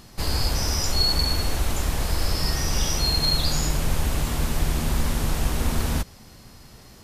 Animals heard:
Black-throated Green Warbler